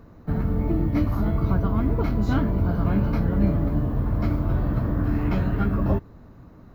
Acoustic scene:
car